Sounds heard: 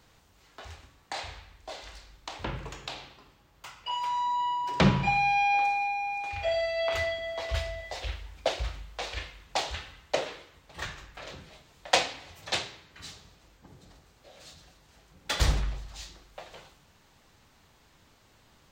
bell ringing, footsteps, wardrobe drawer open close